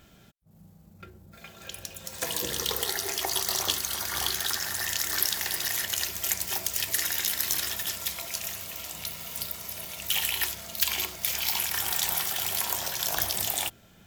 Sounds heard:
running water